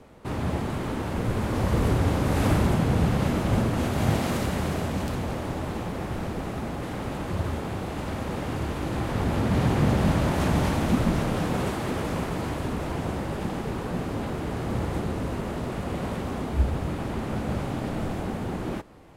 Mar escollera frente ola
Ola de mar golpeando de frente.
Sea wave frontal hit.
mar, ocean, sea